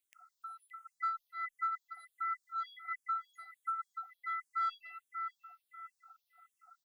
Crystal Glass Rim
The sound of a finger being run around the edge of a crystal glass. Heavily processed, but genuine. Recorded on my Walkman Mp3 Player/Recorder
glass, rim, rub, ring, crystal, tone, finger